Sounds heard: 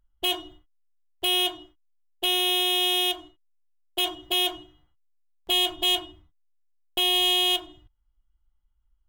vehicle horn and car horn and honking, truck, car, motor vehicle (road), vehicle, alarm